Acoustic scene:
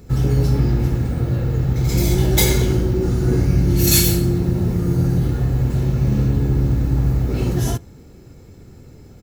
cafe